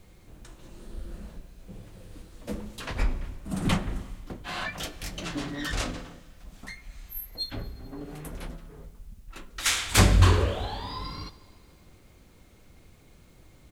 elevetar, lift, stop